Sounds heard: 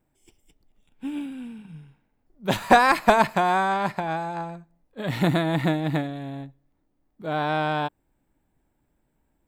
giggle, laughter, human voice